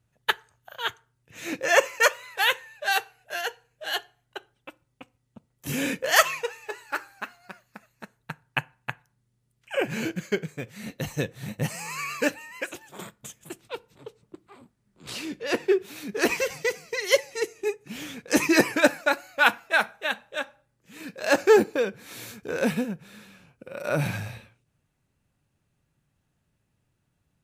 Man laughing hard
Man laughs his lungs out
funny, happy, hard, laugh, man